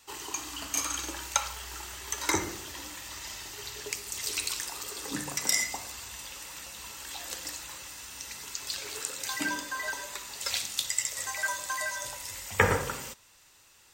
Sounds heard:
cutlery dishes, phone ringing, running water